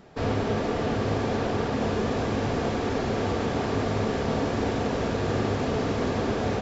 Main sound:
fan